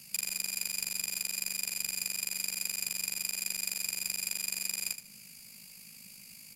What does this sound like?
IBM library terminal
recorded with coil mic
recording, emf, sound